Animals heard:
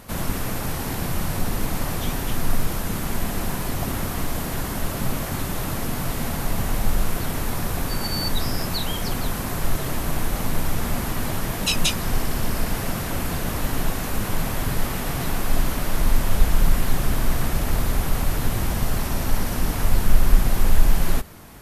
Dark-eyed Junco, White-crowned Sparrow